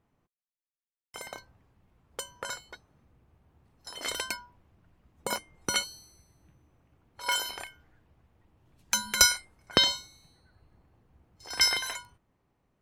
crowbar drop on ground and pickup various
drop, crowbar